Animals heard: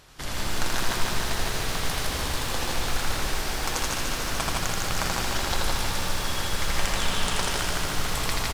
Blue-headed Vireo, Hermit Thrush